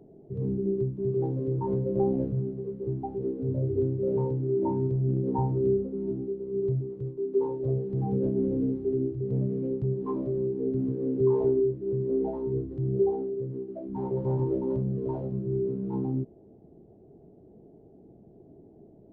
Harmonic Ambience
Stairwell noise with FL Studios Vocodex on it. I did not expect it to sound so nice and music-like.
ambiance, ambience, ambient, atmos, background, background-sound, general-noise, Harmonic, Music, room, soundesign, soundscape, tone, water